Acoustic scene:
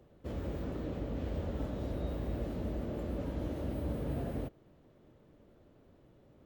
subway station